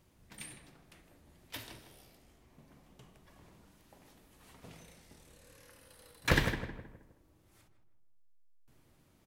DOOR OPEN CLOSE METAL-003
Door Open Close
Close, Door